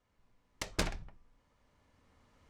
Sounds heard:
slam, door, domestic sounds and home sounds